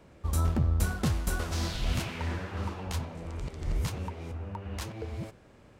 On the Sreet 130
I created these perfect loops using my Yamaha PSR463 Synthesizer, my ZoomR8 portable Studio, and Audacity.
bass, beats, bpm, drum, drums, dubstep, groove, guitar, loop, loops, music, percs, percussion-loop, pop, rock, synthesizer